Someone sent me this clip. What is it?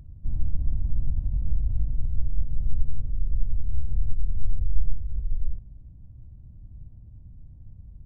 the laser/machine break/destroy/power off/power down/shut down effect